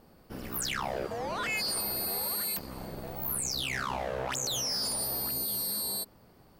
Screaming machine, 08.01.2014
Created with the Korg Monotribe groovebox, a Doepfer A-100 modular synthesizer and a TC Electronic Flashback delay.
Created with the Korg Monotribe groovebox, a Doepfer A-100 modular synthesizer and a TC Electronic Flashback delay.
Monotribe -> A-100 -> Flashback
Recorded on the 8th of January 2014 using Cubase 6.5
I believe I modulated the filter at audio-rate, perhaps I also bitcrushed the signal before that.
It's always nice to hear what projects you use these pieces for.
You can also check out my pond5 profile. Perhaps you find something you like there.
70s, agony, analogue, angry, computer, death, disturbing, failing, fear, horror, machine, musical-screams, pain, painful, radiophonic, retro, robot, Science-Fiction, Sci-Fi, scream, screaming, screams, shout, voice, vowel, weird, yell, yelling